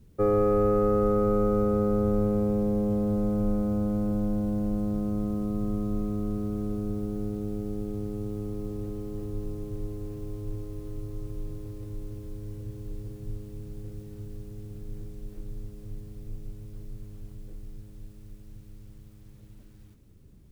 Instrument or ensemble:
grand piano